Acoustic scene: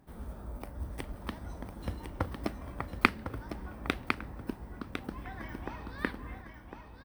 park